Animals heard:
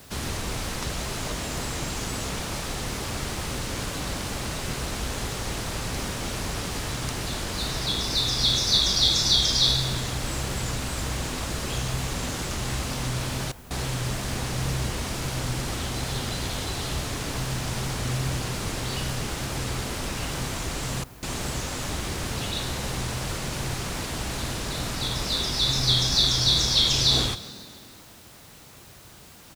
Blackburnian Warbler, Ovenbird, Red-eyed Vireo